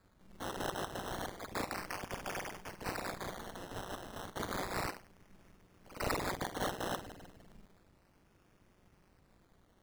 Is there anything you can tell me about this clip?
alien voice 2
creepy, voice